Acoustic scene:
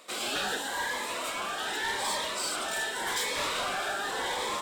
restaurant